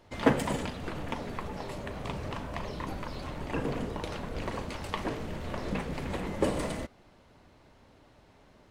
Two Carts passing in the streets of Gheorghieni, 9 AM with dogs and birds and a car. Recorded with a Zoom H4 on Saturday March 20, 2010.
2, birds, car, carts, dogs, horse, morning, romania